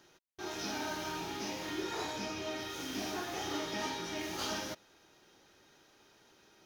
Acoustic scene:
restaurant